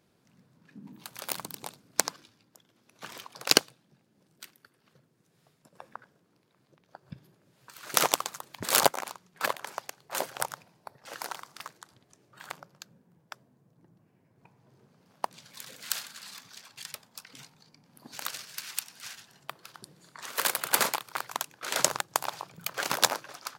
forest stick sticks wood crackle snap step squash squashing break breaking
break, breaking, crackle, forest, snap, squash, squashing, step, stick, sticks, wood